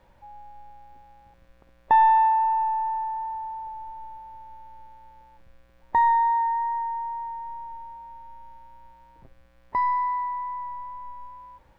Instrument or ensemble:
electric guitar